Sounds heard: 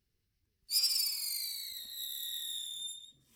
fireworks, explosion